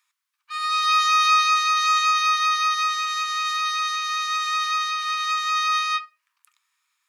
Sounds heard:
bowed string instrument, musical instrument, music